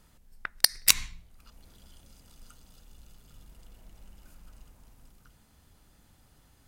Soda Opening
Opening up a can of Sprite. You can hear the carbonation after opening!
bottle, cola, fiz, fizz, decompression, carbonation, coca, sprite, can, pepsi, open, a, crack, sound, Coke